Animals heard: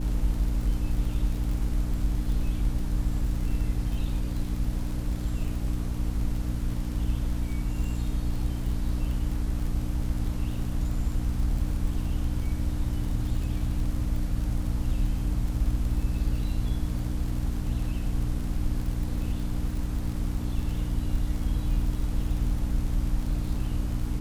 Golden-crowned Kinglet, Hermit Thrush, Red-eyed Vireo